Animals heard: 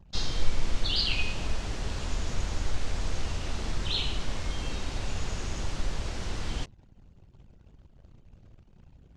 Black-capped Chickadee, Hermit Thrush, Ovenbird, Red-eyed Vireo